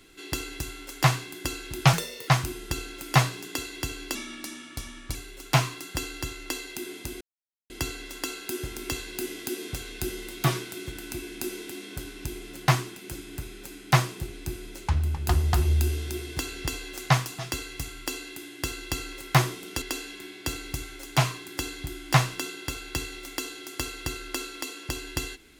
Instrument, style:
drum kit, latin